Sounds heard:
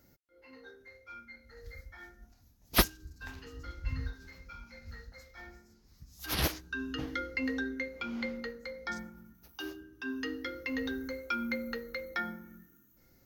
phone ringing